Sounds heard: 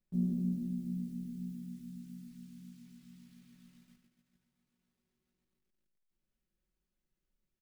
drum, percussion, musical instrument, music